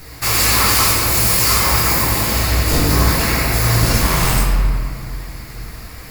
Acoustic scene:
street